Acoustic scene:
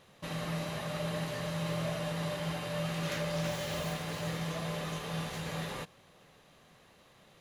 restroom